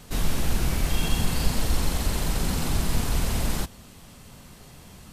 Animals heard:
Eastern Wood pewee, Red Squirrel, Wood Thrush